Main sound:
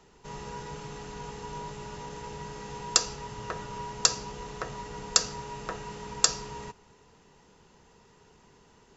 valve